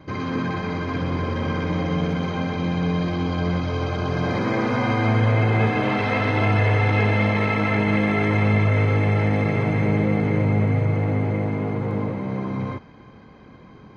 Twilight three
guess this sound would fit with some kind of alien or horror stuff... Made with Cubase SE